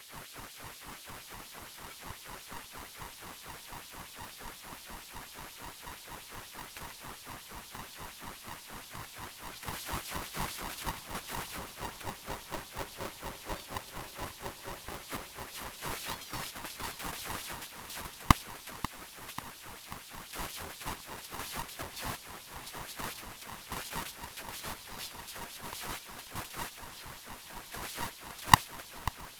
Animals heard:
Hawaii Amakihi